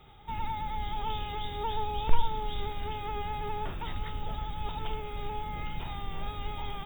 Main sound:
mosquito